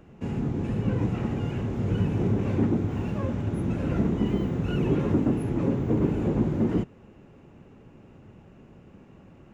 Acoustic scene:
subway